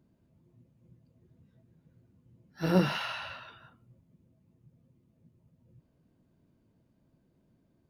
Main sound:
sigh